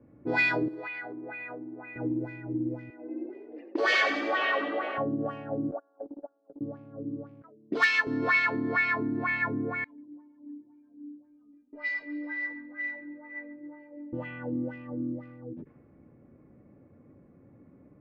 Wah-wah on stratocaster guitar. Recorded using Line6 Pod XT Live.